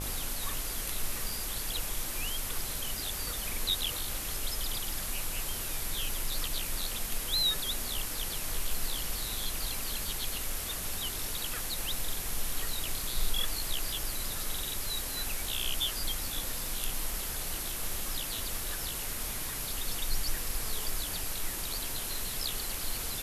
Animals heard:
Erckel's Francolin, Eurasian Skylark, Hawaii Amakihi